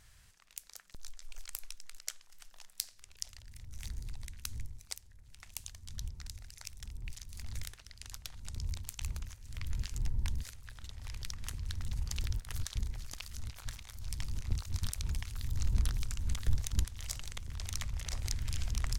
This is a combination of plastic crackling, paper ripping and crumbling, sticks cracking and twisting, matches lighting, and a gas stove. All of which are moderately EQed and mixed in ProTools, but nothing is heavily processed. What is left is the illusion of a building fire.